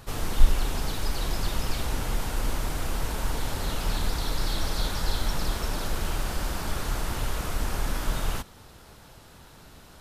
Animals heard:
Ovenbird